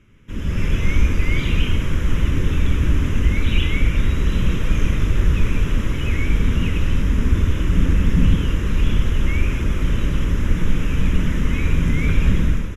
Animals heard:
American Robin, Black-throated Green Warbler, Eastern Wood pewee, Red-eyed Vireo, Tufted Titmouse